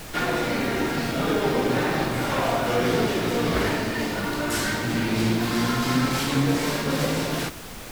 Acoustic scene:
cafe